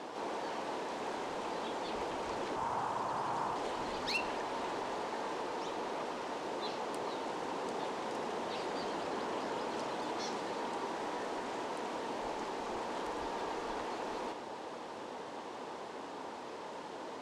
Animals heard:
Hawaii Amakihi